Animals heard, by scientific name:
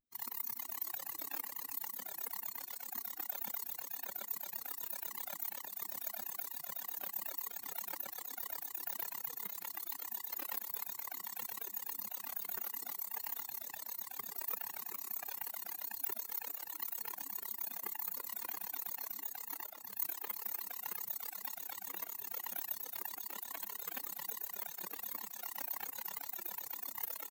Anelytra tristellata